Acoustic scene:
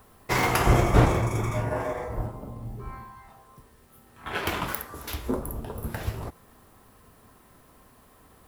elevator